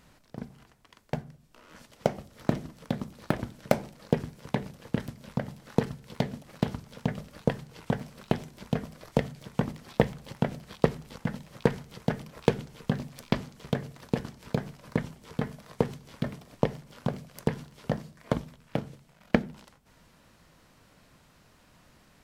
ceramic 18c trekkingboots run
Running on ceramic tiles: low sneakers. Recorded with a ZOOM H2 in a bathroom of a house, normalized with Audacity.